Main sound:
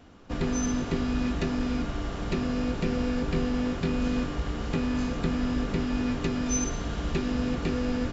slide rail